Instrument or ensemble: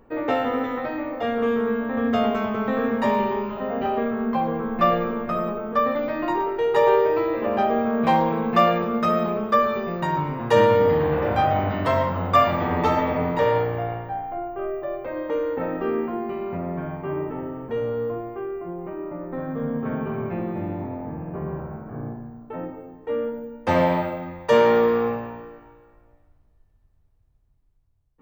solo piano